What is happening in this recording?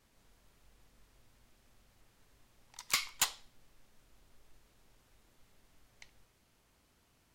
Gun safety check and loading
CZ 75 SP-01 Shadow
gun, pistol, rifle